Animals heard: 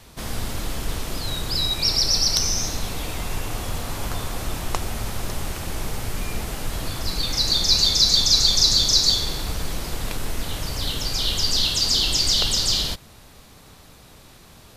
Black-throated Blue Warbler, Hermit Thrush, Ovenbird